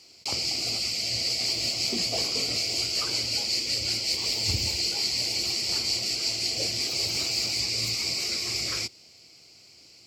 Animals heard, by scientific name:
Cicada orni